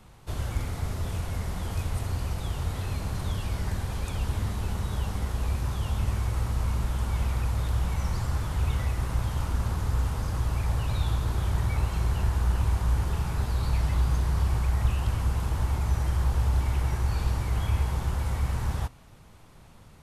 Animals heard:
Gray Catbird, Northern Cardinal